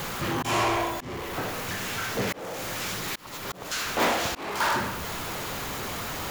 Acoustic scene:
restroom